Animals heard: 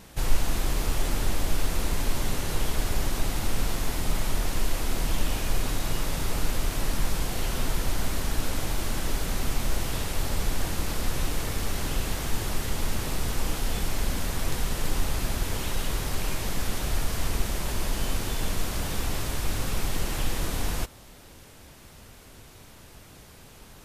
Hermit Thrush, Red-eyed Vireo